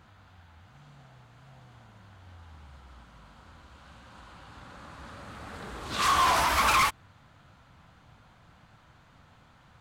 Passenger car braking on asphalt, tyres screeching // Henkilöauto, jarrutus asfaltilla, renkaat ulvovat
Nopea lähestyminen asfaltilla, jarrutus lähellä renkaat ulvoen.
Paikka/Place: Suomi / Finland / Lohja
Aika/Date: 1998